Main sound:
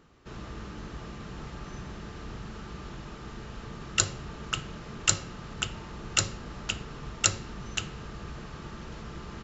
valve